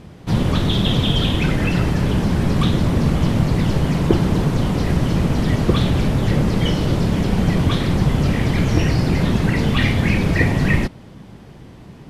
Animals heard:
Yellow-whiskered Greenbul